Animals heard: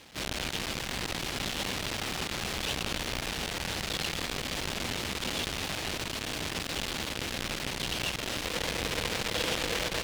Eastern Wood pewee, Red-eyed Vireo